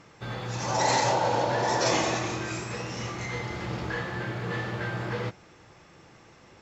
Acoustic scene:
elevator